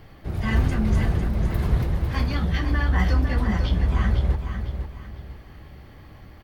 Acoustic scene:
bus